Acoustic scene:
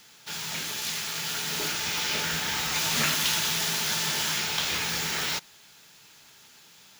restroom